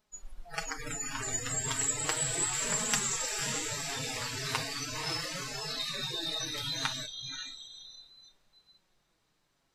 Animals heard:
Golden-crowned Kinglet, Winter Wren